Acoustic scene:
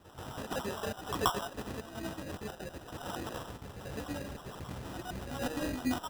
restaurant